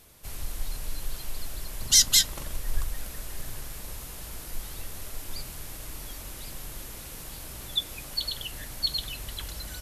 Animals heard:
Hawaii Amakihi